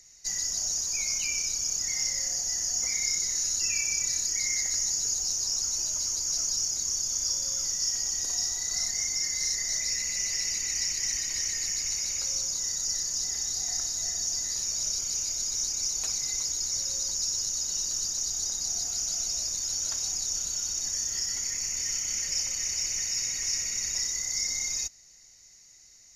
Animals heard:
Buff-breasted Wren, Goeldi's Antbird, Gray-fronted Dove, Hauxwell's Thrush, Plumbeous Antbird, Plumbeous Pigeon, Rufous-fronted Antthrush, Thrush-like Wren, unidentified bird